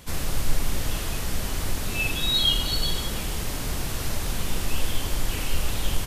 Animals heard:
Hermit Thrush, Scarlet Tanager